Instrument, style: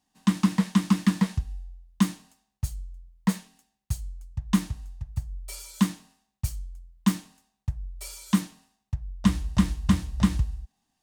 drum kit, funk